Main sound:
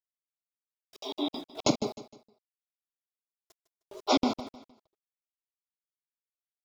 sigh